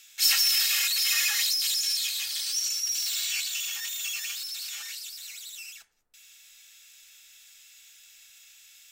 Bowed Styrofoam 4
Polystyrene foam bowed with a well-rosined violin bow. Recorded in mono with a Neumann KM 184 small-diaphragm cardioid microphone from 5-10 inches away from the point of contact between the bow and the styrofoam.
harsh-noise, noise, screech, harsh, synthetic, howl, bowed, plastic, bow, high-frequency, polystyrene, polymer, styrofoam